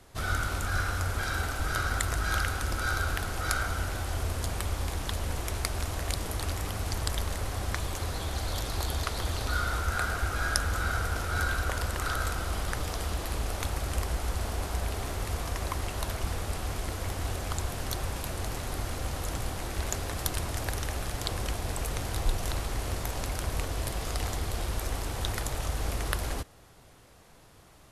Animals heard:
American Crow, Common Yellowthroat